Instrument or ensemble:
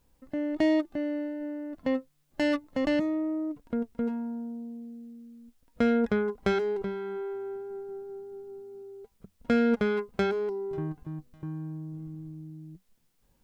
acoustic guitar